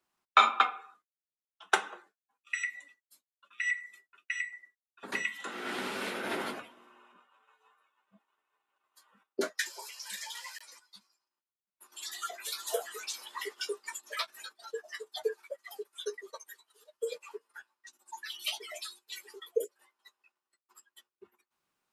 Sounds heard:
microwave, running water